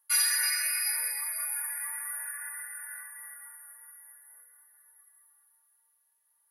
Magic wand sound made for theatre. Used Cubase and Reason.
fairy, Magic, tale, wand, synth